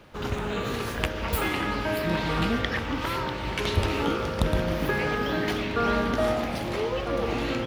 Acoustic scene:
park